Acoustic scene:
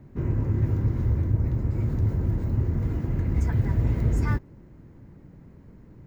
car